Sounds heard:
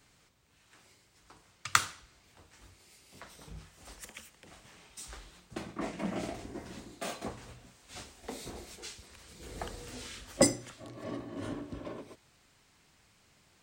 cutlery dishes, footsteps, light switch